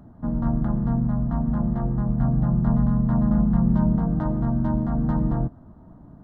A rhythm midi made at the keyboard then processed through the DN-e1 virtual synthesizer in MAGIX Music Maker daw.
beat, happy, experimental, rhythmic, upbeat, electronic, rhythm, synth, attention-getting, synthesizer, dance, atmosphere, electro, loop, pad, processed, fast, bpm